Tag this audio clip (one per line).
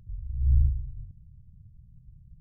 loopable
bassfull
heartbeat
synthetic